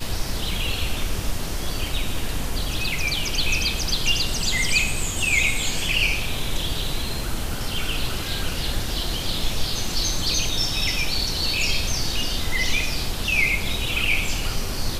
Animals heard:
American Robin, Black-and-white Warbler, Indigo Bunting, Ovenbird, Red-eyed Vireo